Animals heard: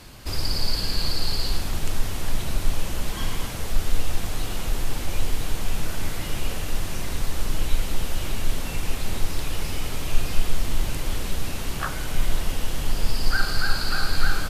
American Crow, American Robin, Hooded Merganser, Pine Warbler